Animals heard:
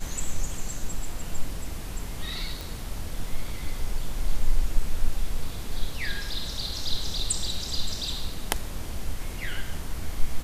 Black-and-white Warbler, Blackburnian Warbler, Ovenbird, Unknown, Veery